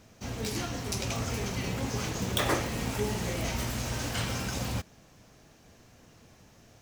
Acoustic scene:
restaurant